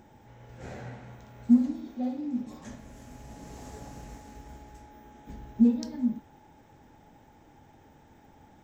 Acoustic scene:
elevator